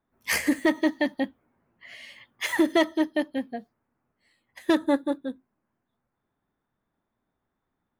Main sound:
laughter